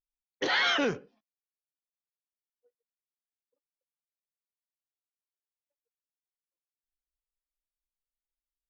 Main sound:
cough